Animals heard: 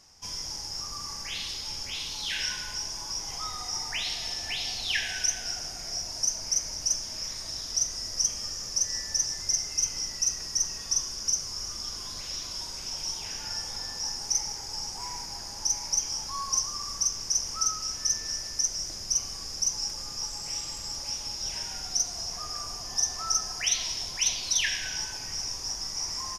Black-capped Becard, Black-faced Antthrush, Dusky-capped Greenlet, Dusky-throated Antshrike, Gray Antbird, Screaming Piha, White-crested Spadebill, unidentified bird